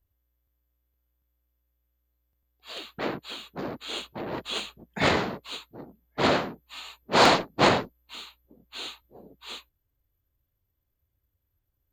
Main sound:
sniff